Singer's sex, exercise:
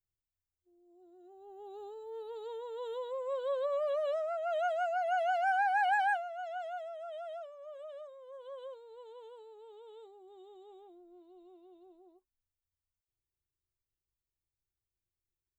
female, scales